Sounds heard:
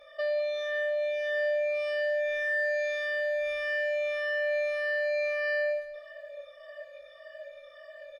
wind instrument and woodwind instrument, musical instrument, music